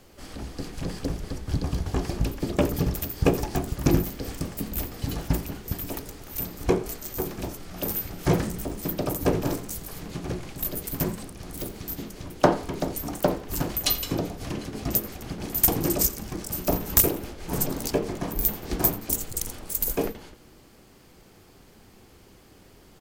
Sonic Postcard AMSP Italo Alfonso
SonicPostcard, AusiasMarch, Spain, CityRings, Barcelona